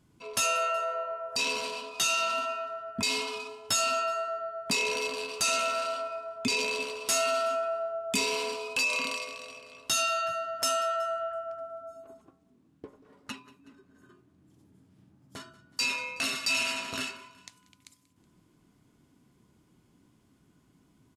recorded with zoom H2, ready an sliced for morphagene